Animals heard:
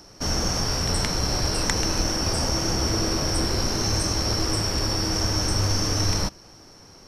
unidentified bird